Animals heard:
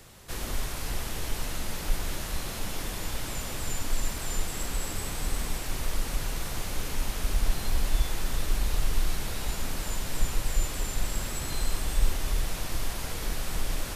Golden-crowned Kinglet, Mountain Chickadee